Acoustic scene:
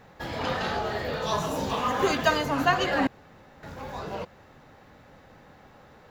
crowded indoor